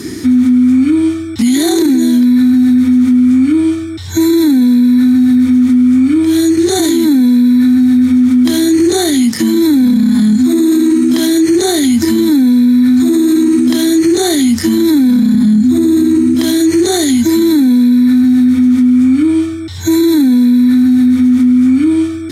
female vocal cut ups collage
parts of an a cappella cut up and rearranged, duplicated, reveresed some parts, glued and layered everything
polyphonic, ups, experimental, samples, layered-vocals, singing, voice, vocals, cut, vocal, female